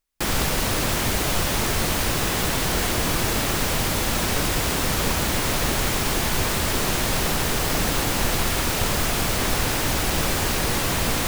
Golpe en madera
hit in wood sound
environment, hit